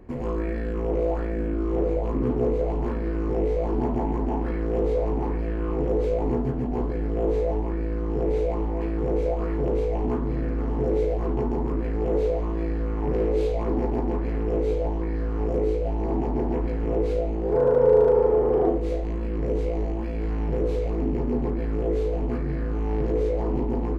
This sample pack contains five 1 minute passes of a didgeridoo playing the note A, in some cases looped. The left channel is the close mic, an Audio Technica ATM4050 and the right channel is the ambient mic, a Josephson C617. These channels may be run through an M/S converter for a central image with wide ambience. Preamp in both cases was NPNG and the instrument was recorded directly to Pro Tools through Frontier Design Group converters.
aboriginal, aerophone, australia, australian, didge, didgeridoo, didjeridu, ethnic, indigenous, instrument, key-of-a, native, tube, wind